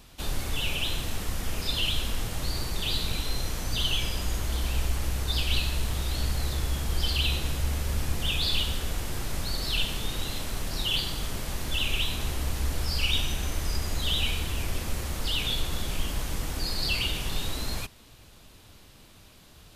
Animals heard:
Black-throated Green Warbler, Eastern Wood pewee, Red-eyed Vireo